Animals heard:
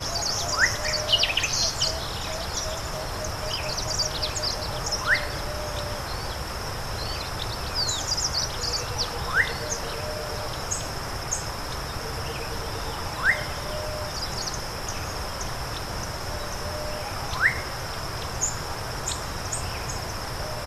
African Goshawk, Common Bulbul, Slate-colored Boubou, Yellow Bishop